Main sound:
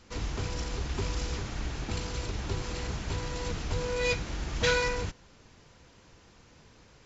slide rail